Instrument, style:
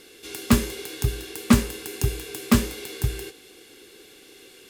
drum kit, rock